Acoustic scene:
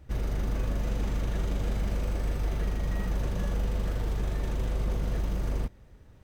bus